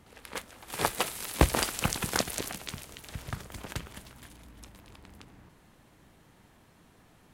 Pushing some gravel off a small hill
Pushing some gravel from the top of a small dirtpile.
Nice particles and distinctive stones rolling.
avalanche, dirt, dust, falling, gravel, hill, particles, stones